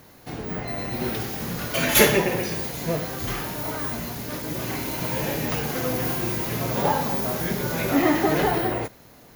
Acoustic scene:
cafe